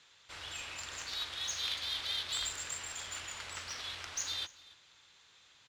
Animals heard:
Black-capped Chickadee